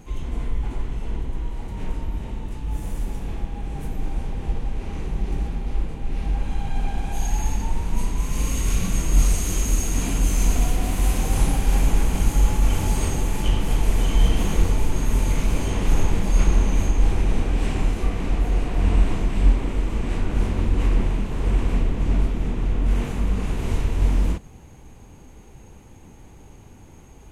Just a quick recording on the N train as it travels from 57th street to 42nd street. Can't remember what I recorded it on. Possibly the Mtrack. I have tons of subway stuff. Shout out if you need help with some.